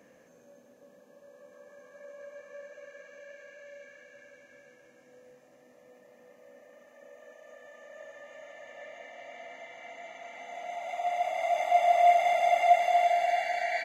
scary haunted scream voice
Just a little thing, a scream backwards and edited.
Please ask me via mail for Use.